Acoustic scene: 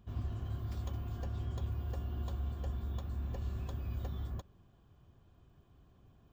bus